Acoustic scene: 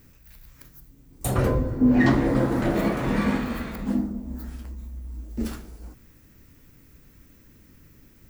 elevator